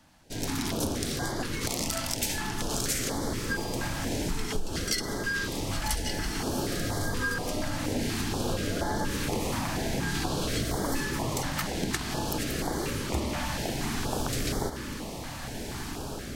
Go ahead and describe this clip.
interior sales area supermarket, noise equipment, footsteps, area near the cash registers, no background music. Kiev, Ukraine, 2010, Zoom H2